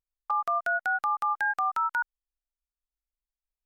push phone02
call, calling, Japan, Japanese, mobile, phone, push, ring, telephone